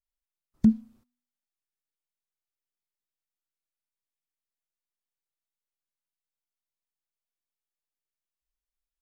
OWI CorkedBottle
cork being pulled out of a bottle
cork, ping, plop, pop, popping